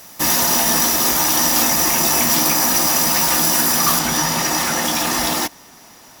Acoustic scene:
restroom